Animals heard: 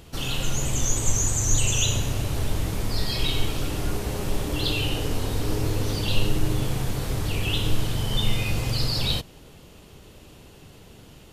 Black-and-white Warbler, Red-eyed Vireo, Wood Thrush